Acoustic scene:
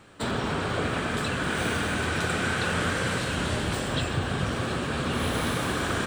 residential area